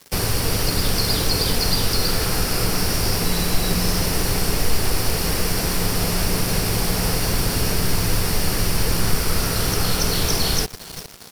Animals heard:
Black-throated Green Warbler, Ovenbird